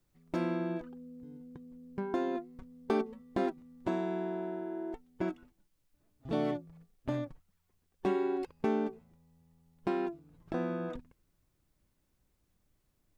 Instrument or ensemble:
acoustic guitar